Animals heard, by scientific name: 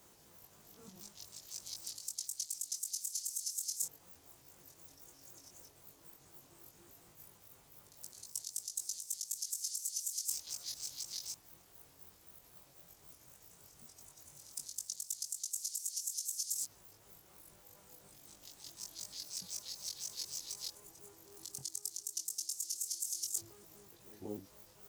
Chrysochraon dispar